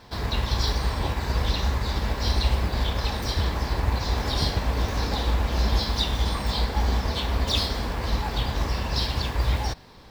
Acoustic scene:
park